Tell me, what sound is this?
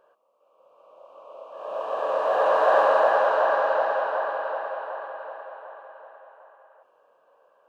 A lot of effort and time goes into making these sounds.
Strange sounds emanating from places best forgotten.
Produced with Ableton.